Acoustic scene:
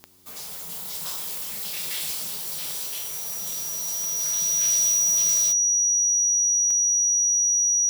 restroom